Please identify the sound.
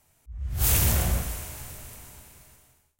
Skyrim Heal Start
Made for "Skyrim IRL" from Cyberkineticfilms. This is the start "sizzle" of the healing sound from Skyrim. Mixed from other sounds, it closely resembles the sound of the spell in the Game
spell, magic, scrolls, dragon, IRL, mage, elder, dovah, skyrim, dovahkiin